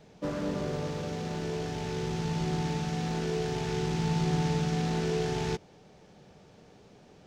Cyber Ambient Dreamscape
ambient, artificial, atmosphere, cyber, deep, digital, divine, dream, Dreamscape, dreamy, drone, electronic, evolving, experimental, granular, multisample, organ, pad, reaktor, smooth, sound, soundscape, space, sweet, synth, texture, warm, wide